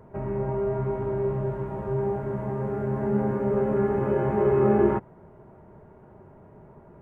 Ambient Wave 36
Combination of previous sounds.
This marks the end of Pack 3. I don't like going over half a gig on sound packs. So now onto pack 4 ;)
Ambient Wave 31
Ambient Wave 14
Elementary Wave 11
Ambiance, Drone, Drums, Cinematic